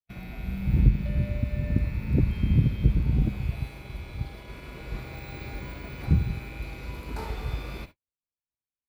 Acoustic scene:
residential area